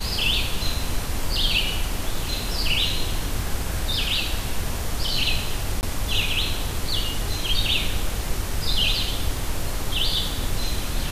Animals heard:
American Robin, Red-eyed Vireo